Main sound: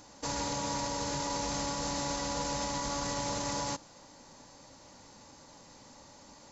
fan